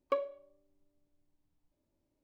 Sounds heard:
bowed string instrument, musical instrument, music